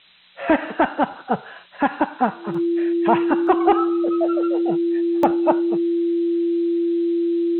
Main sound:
laughter